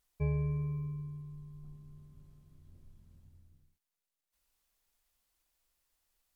Bell-like resonance with few overtones